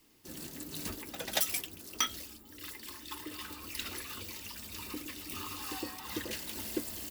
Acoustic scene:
kitchen